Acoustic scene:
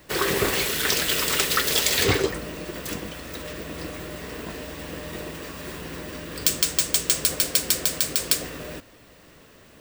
kitchen